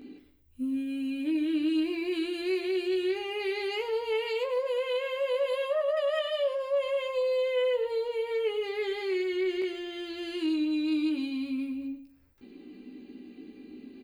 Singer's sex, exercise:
female, scales